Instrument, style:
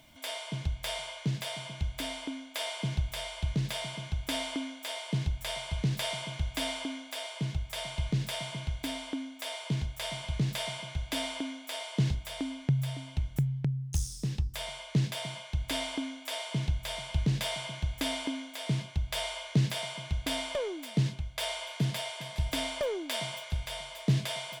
drum kit, afrocuban